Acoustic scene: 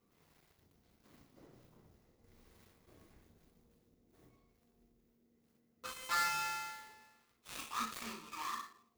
elevator